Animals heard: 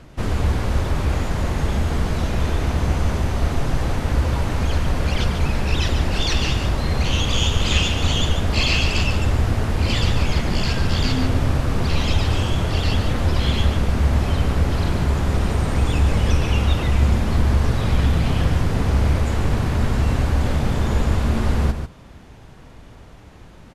Crimson-fronted Parakeet